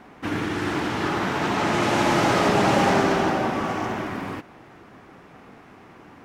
Highway Traffic
Taken at the highway near where I live, just a series of sounds of traffic on the highway.